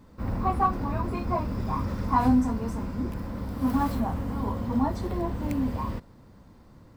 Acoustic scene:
bus